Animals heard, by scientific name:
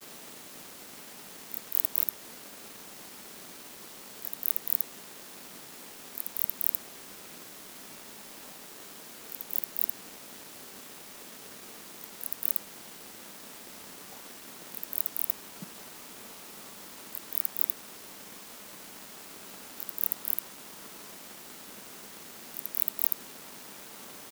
Barbitistes yersini